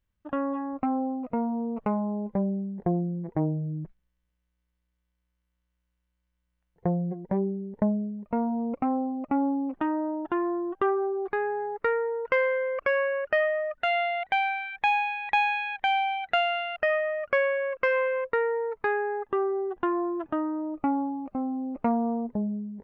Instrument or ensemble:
electric guitar